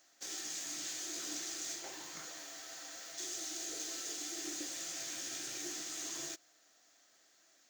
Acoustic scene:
restroom